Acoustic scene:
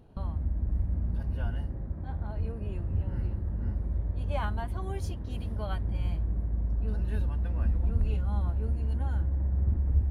car